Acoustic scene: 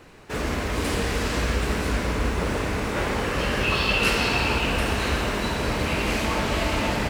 subway station